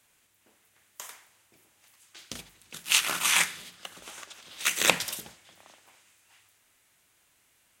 Kitchen Sounds - Clattering and Soup in the microwave
Clattering about in the kitchen drawer to get spoons out.
Getting a bowl out.
Shaking a carton of soup up, ripping the top off and pouring it into a bowl.
Tapping the carton to get the rest out and then throwing it into the pedal bin.
Opening the microwave door, putting the bowl of soup in, tapping out the numbers and then turning the microwave on.
Beeps at 1:50 to signal the end then open the door again.
Natural kitchen ambience.
Open, Natural, Ambience, Pedal, Spoon, Utensils, Shaking, Soup, Bin, Kitchen, Foley, Bowl, Microwave, Close, Cooking, Carton, Liquid, Beeps, Clattering